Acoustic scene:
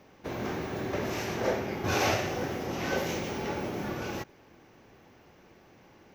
cafe